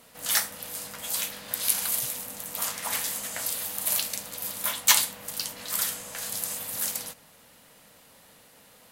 The Sound of Baking
XY stereo recording of baking procedure.
Recorded via a handheld recorder Zoom H2n, on Wednesday April 8th, 2015.
Location: Thessaloniki, Greece
baking, field-recording, pastry